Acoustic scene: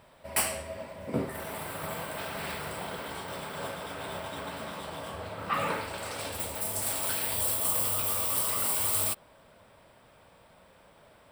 restroom